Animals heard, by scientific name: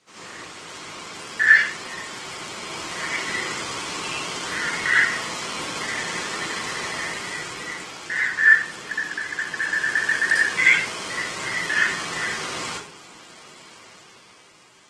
Boana bischoffi, Sphaenorhynchus surdus